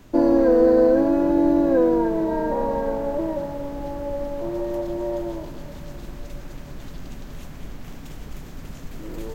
Sudet ulvovat / Wolves howling, small pack, frost snapping
Pieni lauma susia ulvoo. Välillä pakkanen naksahtaa puissa.
Paikka/Place: Suomi / Finland / Ähtäri
Aika/Date: 21.04.1994
Animals, Field-Recording, Finland, Finnish-Broadcasting-Company, Soundfx, Suomi, Susi, Tehosteet, Wild-Animals, Wildlife, Wolf, Yle, Yleisradio